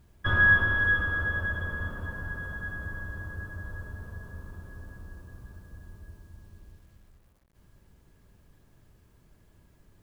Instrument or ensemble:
grand piano